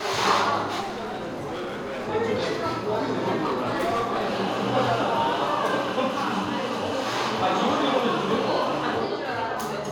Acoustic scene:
cafe